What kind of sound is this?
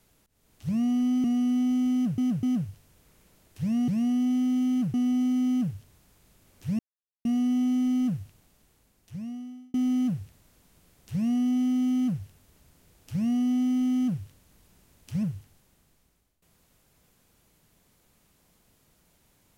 Sound of cell phone vibrator. Sound recorded with a ZOOM H4N Pro.
Son d’un vibreur de téléphone portable. Son enregistré avec un ZOOM H4N Pro.